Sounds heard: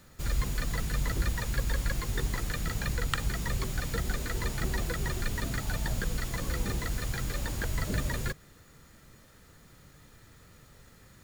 camera, mechanisms